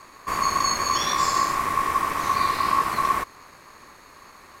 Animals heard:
Black-throated Green Warbler, Red-eyed Vireo